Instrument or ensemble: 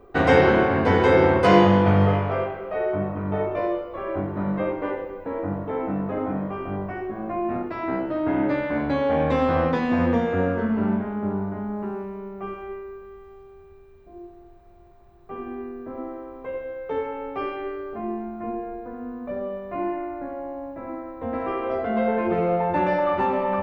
solo piano